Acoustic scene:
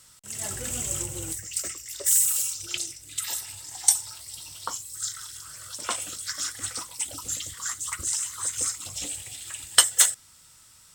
kitchen